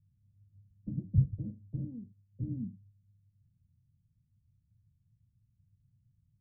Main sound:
throat clearing